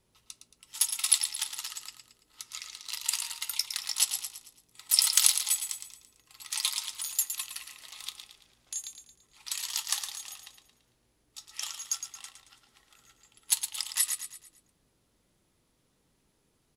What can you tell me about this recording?
munition shells
Dropping shotgun shell casings onto cement.